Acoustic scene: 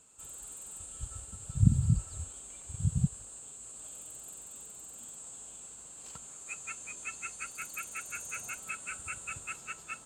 park